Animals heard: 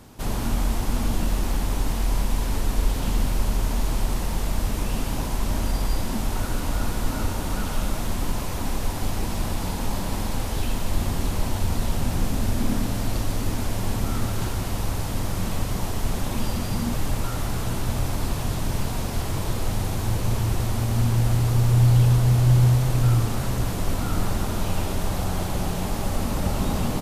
American Crow, Black-throated Green Warbler, Ovenbird